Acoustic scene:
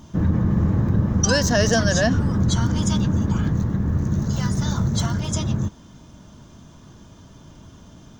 car